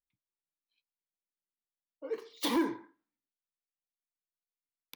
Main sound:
sneeze